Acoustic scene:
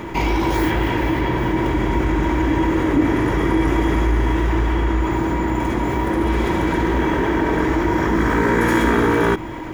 street